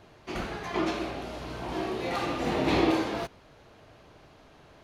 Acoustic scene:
restaurant